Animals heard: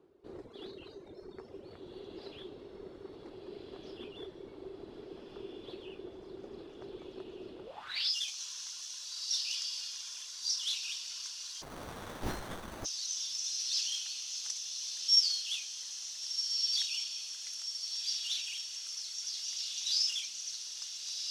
Black-throated Blue Warbler, Eastern Wood pewee, Indigo Bunting, Ovenbird, Red-eyed Vireo, Yellow-bellied Sapsucker